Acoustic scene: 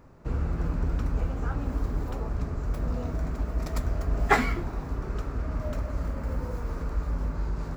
bus